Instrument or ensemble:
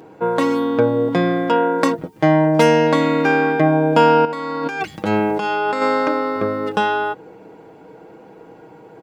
acoustic guitar